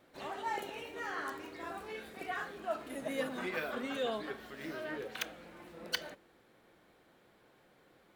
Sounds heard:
speech, human voice